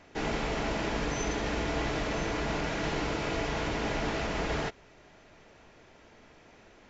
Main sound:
fan